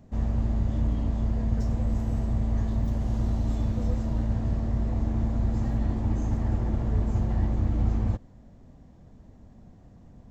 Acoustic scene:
bus